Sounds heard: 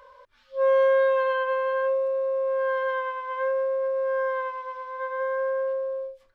wind instrument and woodwind instrument, musical instrument, music